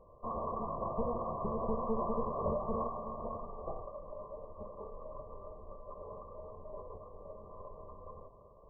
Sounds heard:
toilet flush, domestic sounds and home sounds